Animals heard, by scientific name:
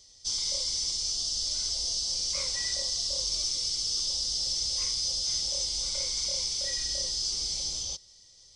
Boana albopunctata, Boana lundii